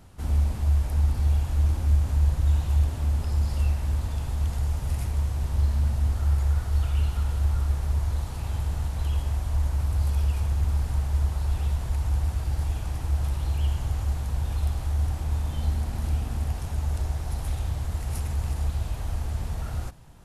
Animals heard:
American Crow, Red-eyed Vireo